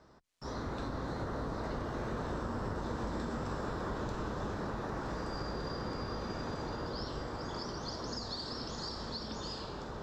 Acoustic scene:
park